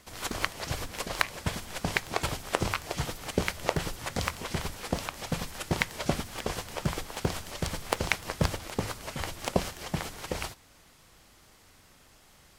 carpet 13c sportshoes run
Running on carpet: sport shoes. Recorded with a ZOOM H2 in a basement of a house, normalized with Audacity.
footstep, steps, footsteps